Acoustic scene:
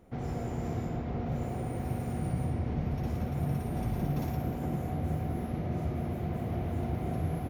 subway